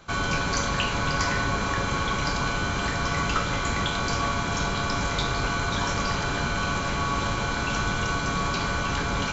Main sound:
pump